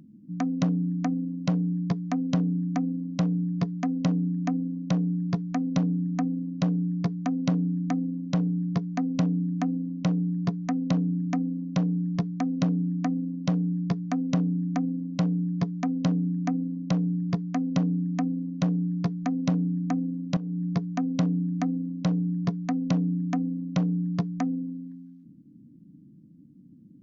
maadal-general-00
Example of a rhythm using maadal instrument.
Adjust your tempo.
drum, maadal